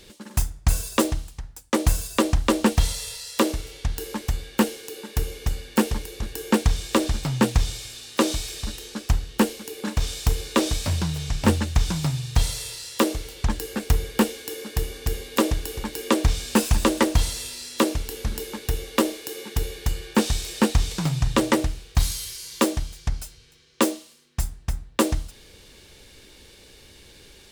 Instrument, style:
drum kit, funk